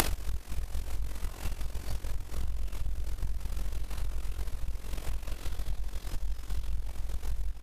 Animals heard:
Ovenbird, Red-eyed Vireo